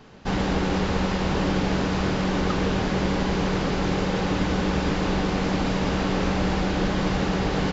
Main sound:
pump